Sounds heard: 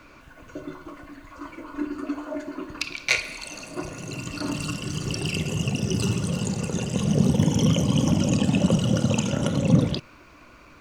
sink (filling or washing), domestic sounds and home sounds